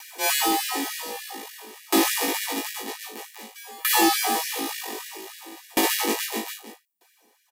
Retro Melodic Tune 27 Sound
Heavy melodic tune.
Thank you for the effort.
old, sample, tune, effect, original, retro, heavy, cool, computer, game, school, sound, melody, melodic, 8bit